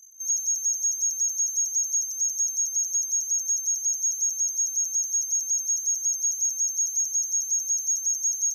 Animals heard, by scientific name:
Gryllodinus kerkennensis